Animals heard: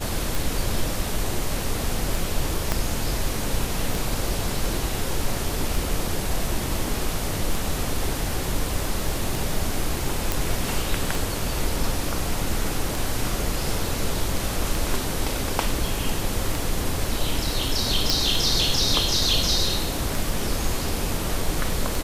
Black-throated Green Warbler, Ovenbird